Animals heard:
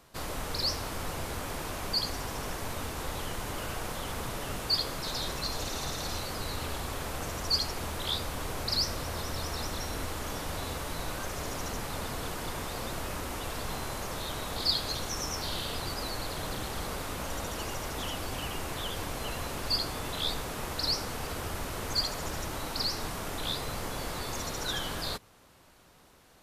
Dusky Flycatcher, Fox Sparrow, MacGillivray's Warbler, Mountain Chickadee, Mountain Quail, Western Tanager, Yellow-rumped Warbler